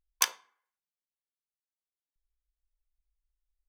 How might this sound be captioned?
Button plastic 3/4
A Click of an old casetterecorder.
Could be use as an sound for a menu or just sounddesign.
Hit me up for individual soundesign for movies or games.
horror, Click, Casette, trash, menu, sounddesign, home, Press, foley, Machine, game, Tape, Button, effect, plastic, video